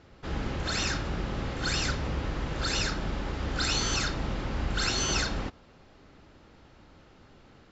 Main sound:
slide rail